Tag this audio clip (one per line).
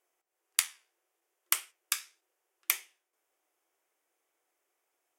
click
light
short
switch